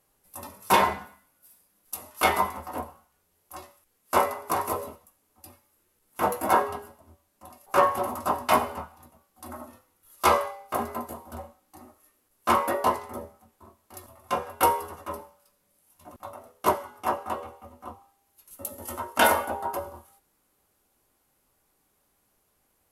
A sound of piece of metal hitting floor with reverberation.